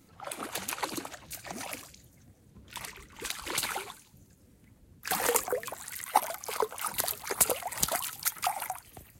Trout splashing after being caught
Would love to see how you use this sound, please drop a link in the comments!
This is the sound of a trout splashing in the water as it's being reeled in. It's a small trout around 14" so small splashes. It does get near the microphone so it sounds close.
caught, fish, fishing, jumping, lake, splashing, trout, water